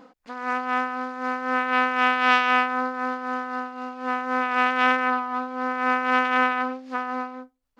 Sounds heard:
trumpet, brass instrument, musical instrument, music